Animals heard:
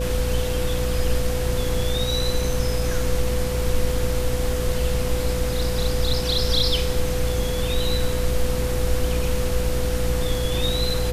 Black-throated Green Warbler, Eastern Wood pewee, Mourning Warbler, Red-eyed Vireo